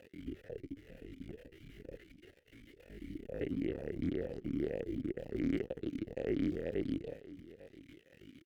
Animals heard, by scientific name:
Gomphocerippus rufus